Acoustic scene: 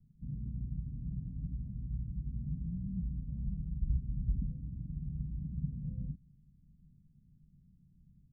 park